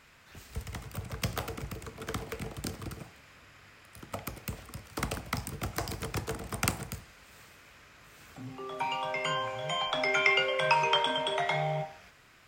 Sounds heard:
keyboard typing, phone ringing